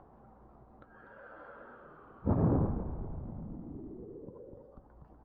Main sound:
sigh